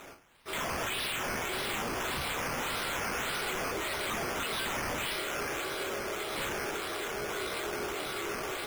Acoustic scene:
subway